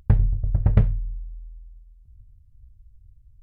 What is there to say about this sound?
played with mallets, recorded with an AT2020 and edited in Ableton.